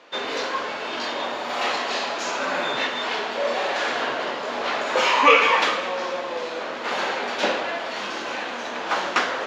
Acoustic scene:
restaurant